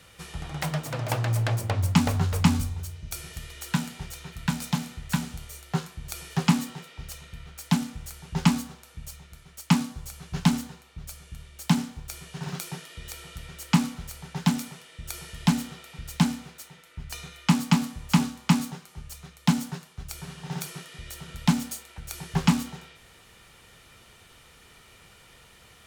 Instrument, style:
drum kit, latin